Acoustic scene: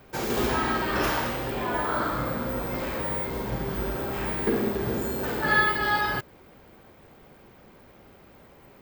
cafe